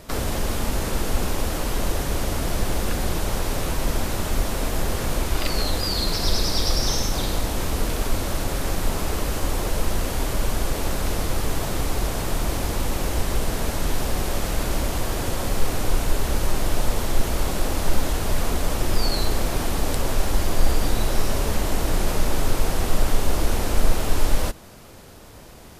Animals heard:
Black-throated Blue Warbler, Black-throated Green Warbler, Ovenbird